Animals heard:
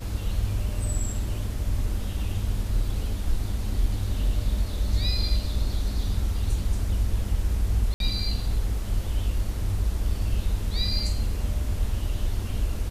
Hermit Thrush, Ovenbird, Red-eyed Vireo